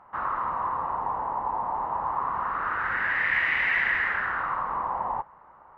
This is version 2 of the previous uploaded Arctic Winds, the 2nd LFO now manipulates the rate of the first LFO correctly. (I used 2 low frequency operators (LFO) on a Low Pass Filter (24db) on a generic pink noise sound with medium resonance settings, one of these LFO's was manipulating the other one with a random ramp, to make it sound more diverse and realistic. I put an aditional long envelope on the q (resonance) also, not to mention some chorus at a low tempo to make it kinda binaural with a stereo delay at a short time setting...) I hope you enjoy it!